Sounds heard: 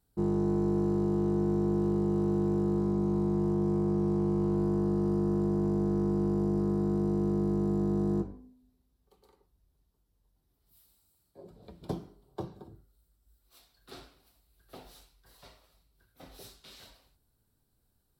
coffee machine, footsteps, microwave